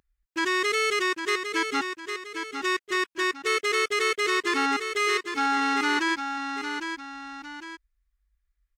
pesh-marvin
theme for a klezmer song with a fake clarinet